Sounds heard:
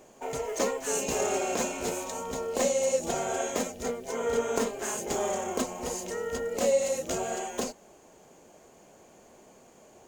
human voice